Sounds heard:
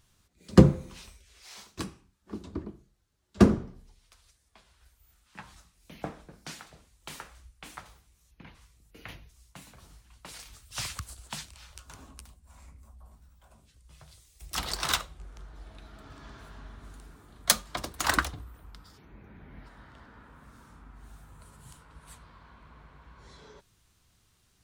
footsteps, wardrobe drawer open close, window open close